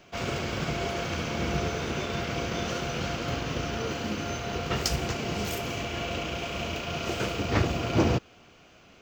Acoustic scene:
subway